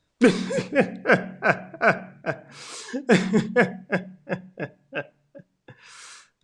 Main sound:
laughter